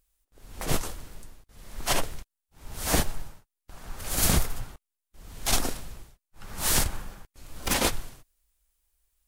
Footsteps in Snow
Field recording of footsteps in +1 foot of snow.